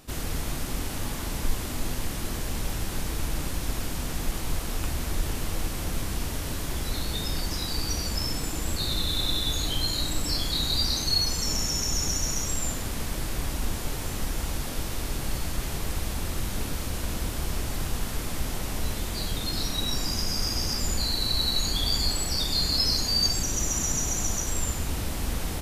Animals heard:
Winter Wren